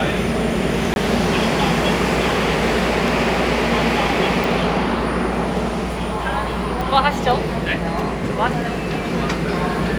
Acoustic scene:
subway station